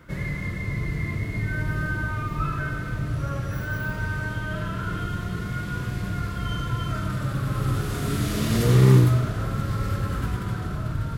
Bana Haffar Morphagene Reel
Created and formatted for the Make Noise Morphagene, this Reel is divided into three sections with like sounds clustered together for ease of navigation.
The first group of splices are glitchy, percussive, experimental, modular snippets. The middle third consists of melodic and chordal washes. The final cluster is a series of field recordings taken from a recent trip to Beirut, Lebanon, with a cut up inspired splice at the very end.
Collectively, I hope this sonic material will inspire the user to mangle, manipulate, and deconstruct to taste.
mgreel, percussive, beirut, cutup